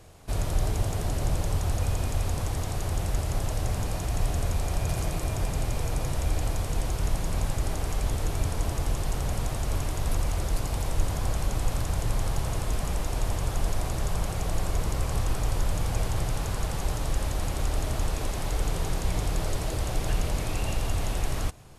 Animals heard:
Great Crested Flycatcher